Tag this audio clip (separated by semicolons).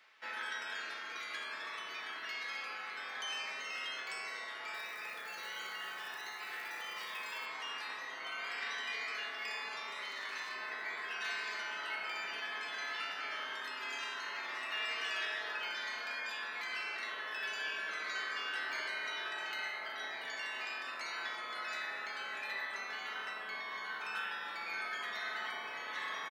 image-to-sound; terirsters; shimmer; random; rhodes; samples; sparkle; electric-piano; corsica-s